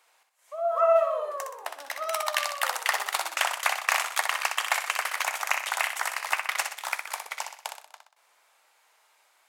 recording of a small group at a bithday party.